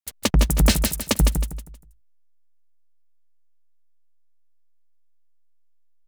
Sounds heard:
drum kit, percussion, musical instrument, music